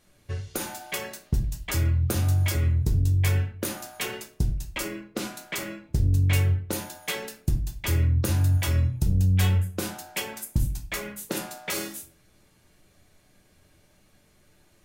13 main mix L
Modern Roots Reggae 13 078 Gbmin Samples
Reggae, 078, Samples, Modern, Gbmin, 13, Roots